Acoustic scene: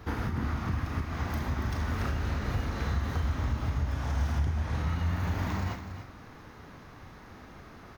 street